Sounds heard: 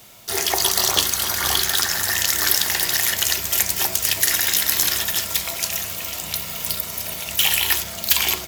running water